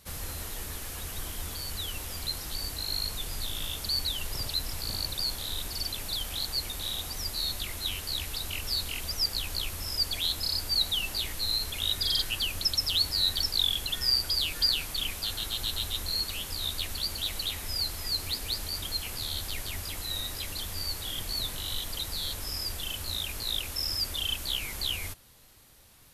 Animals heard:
Eurasian Skylark